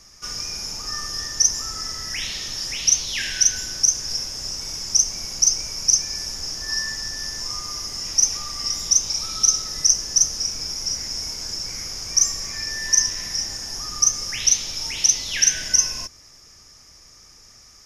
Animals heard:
Black-capped Becard, Black-faced Antthrush, Bright-rumped Attila, Dusky-capped Greenlet, Gray Antbird, Screaming Piha